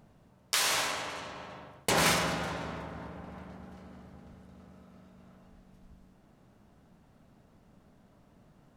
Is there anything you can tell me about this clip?
Harsh Metal Clang
Throwing a stick against a metal chair can create an interesting noise
crash, good-for-horror-movies-proabbly, loud, metal, metallic, RIP-headphone-users